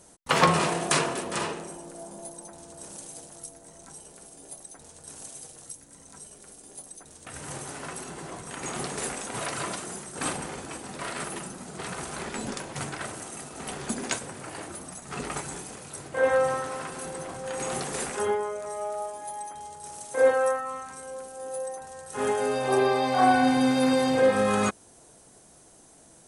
sound of ...
future, radio, sounds, space, star, SUN, wave